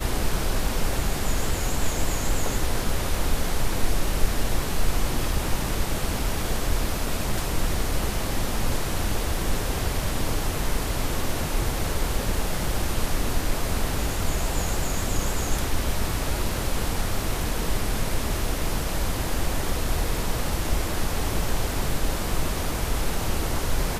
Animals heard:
Black-and-white Warbler